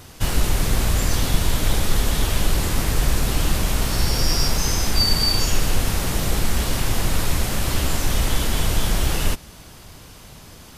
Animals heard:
Black-capped Chickadee, Black-throated Green Warbler, Red-eyed Vireo